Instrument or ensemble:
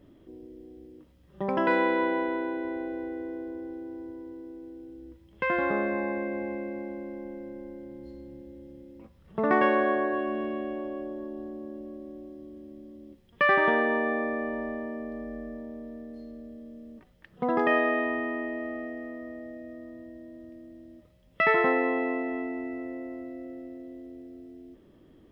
electric guitar